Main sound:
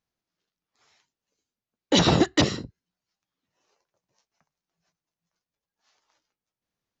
cough